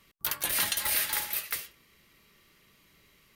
Recorded for a bicycle crash scene. Made by dropping various pieces of metal on asphalt and combining the sounds. Full length recording available in same pack - named "Bike Crash MEDLEY"